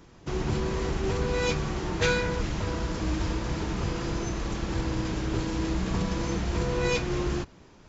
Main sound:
slide rail